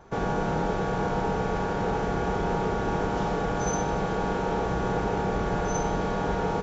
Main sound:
pump